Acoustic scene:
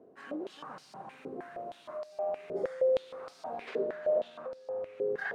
cafe